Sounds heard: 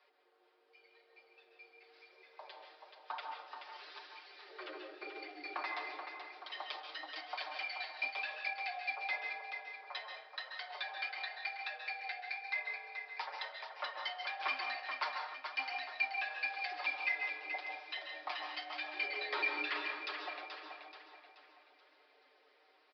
door open close, footsteps, phone ringing